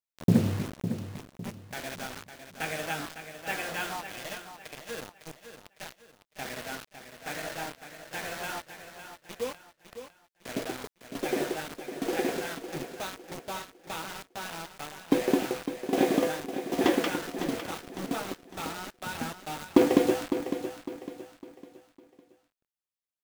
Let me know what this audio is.
Arreglos para batería de Samba :: Arrangements for samba drums
Fragmentos del taller "Arreglos especiales para batería de samba" de Giuliano Lucarini, en el encuentro de batucadas del festival GreDrums en Casavieja.
Sonido de tambores y de voces intentando llevar un ritmo, comentarios del profesor.
Fragments of the workshop "Special arrangements for samba drums" by Giuliano Lucarini, at the meeting of batucadas within GreDrums festival in Casavieja.
Sound of drums and voices trying to keep rhythm, teacher comments.
Microphones: Sennheiser MKE 400 + ZOOM H2
batucada, Casavieja, drums, instrumentos, percussion, samba, Spain, tambores